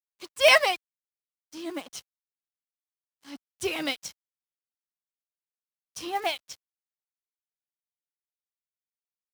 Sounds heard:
yell, shout, human voice